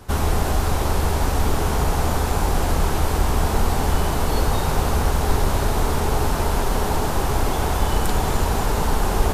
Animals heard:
Golden-crowned Kinglet, Hermit Thrush